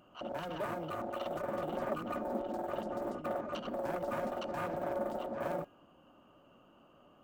Bed of shuffling static with pulses of throaty mid-lo bass purr inter spaced with male vocal fragment saying "and"
FX: